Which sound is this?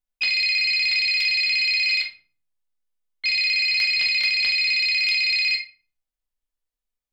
Cellphone ringing sound made with Audacity.
Phone-ringing, Phone, ringing, ring, telephone